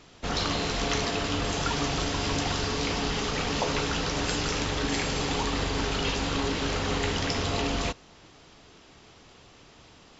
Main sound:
pump